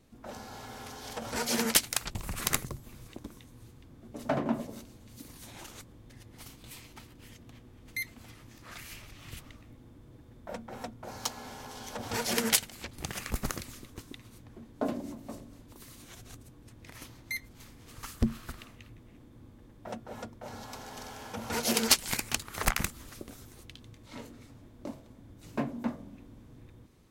Recording of library books being checked-in and the hold receipt being printed. Some sound of books being de-sensitized. Recored on Zoom H2.